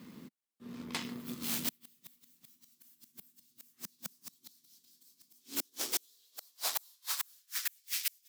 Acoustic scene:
restroom